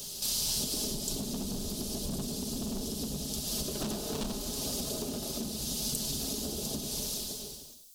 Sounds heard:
rain, water